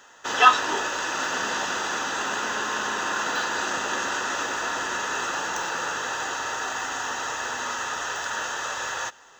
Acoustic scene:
bus